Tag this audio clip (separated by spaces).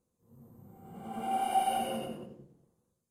magic magical wand